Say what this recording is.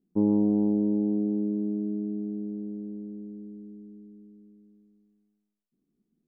Second octave note.